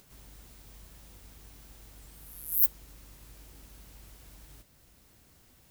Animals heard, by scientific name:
Poecilimon hoelzeli